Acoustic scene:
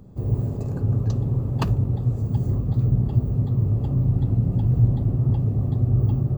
car